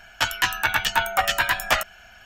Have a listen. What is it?
Sounds somewhat like tubular bells.
gamelan
bells, glass